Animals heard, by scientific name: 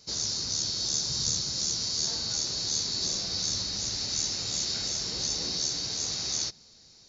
Megatibicen pronotalis